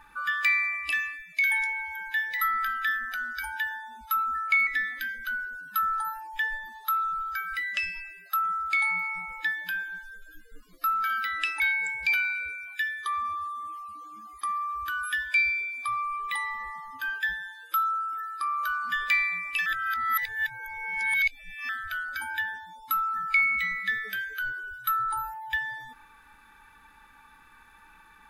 my music box
I'm surprised I never uploaded this, I recorded it like a year ago. anyway, this is from a rather old, second hand music box that is missing the ballerina. I'm not sure what tune it is, so if anyone knows, tell me.
music, box, tune